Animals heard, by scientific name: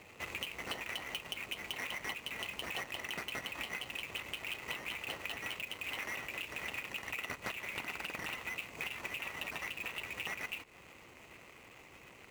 Boana bischoffi, Sphaenorhynchus surdus